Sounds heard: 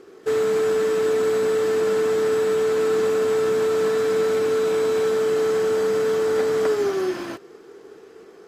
vacuum cleaner